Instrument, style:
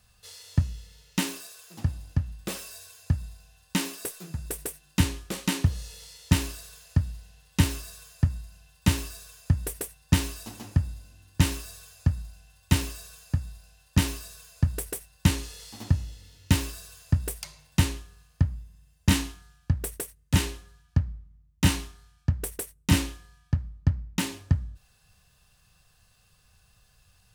drum kit, rock